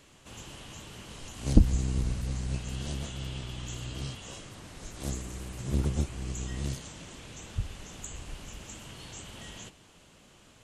hummingbird fight
A recording of at least 3 male Ruby Throated hummingbirds fighting over our feeder.
hummingbird, fight, bird